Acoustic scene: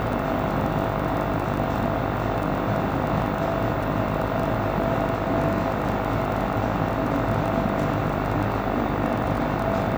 elevator